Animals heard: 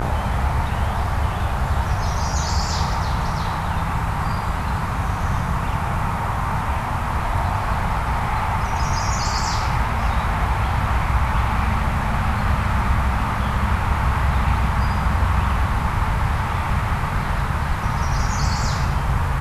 Chestnut-sided Warbler, Ovenbird, Red-eyed Vireo